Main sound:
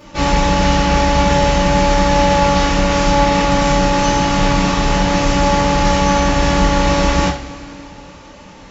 fan